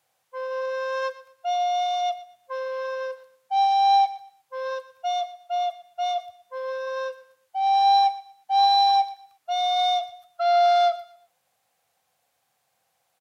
Improvising with recorder
Me improvising song on the recorder.
Flute, Random, Play, Improvising, Notes, Playing, Recorder, Music